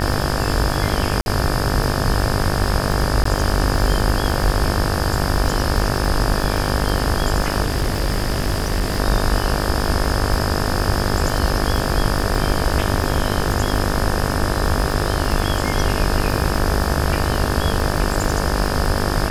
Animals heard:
American Goldfinch, Blue Jay